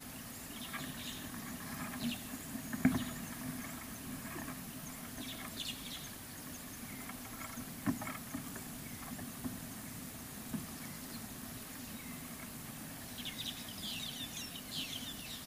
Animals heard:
White-headed Buffalo-Weaver